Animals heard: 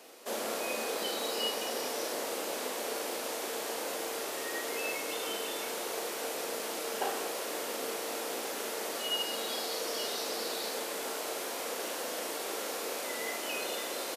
Common Yellowthroat, Hermit Thrush, Northern Parula